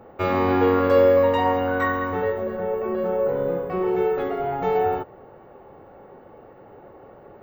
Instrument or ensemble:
solo piano